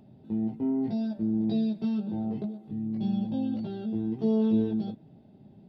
Guitar Jam 1 - Jump Alone
This is a quick piece I threw together. I did the solo and the rhythm in 2 separate recordings and then spliced them together. You can actually hear the time changes because I wasn't using a metronome, oops! Oh well it still sounds alright and as far as I know no one is giving me money for this so if you don't like it, tough. I used a Vox Tonelab LE on preset channel #25 ORANGE. My guitar is a Deluxe American Fender Stratocaster.
srv, guitar, jam, guitar-jam